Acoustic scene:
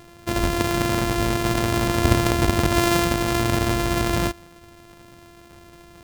residential area